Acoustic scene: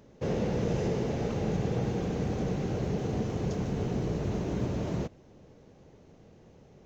subway